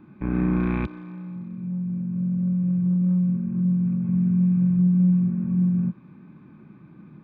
fade-distorsion
created live on laney vc30 with telecaster, tc delay, mxr disto+, ernieball volume - excerpt sample from my Black Bird EP
ambient, delay, distortion, guitar, space